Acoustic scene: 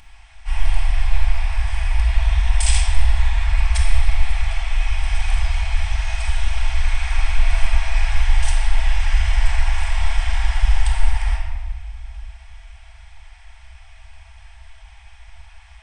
residential area